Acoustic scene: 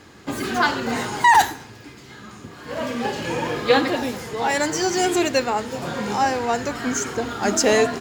restaurant